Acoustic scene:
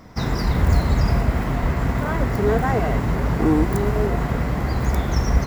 park